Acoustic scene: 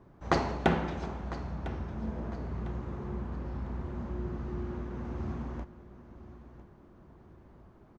elevator